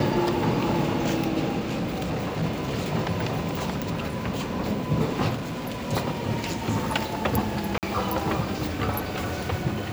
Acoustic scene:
subway station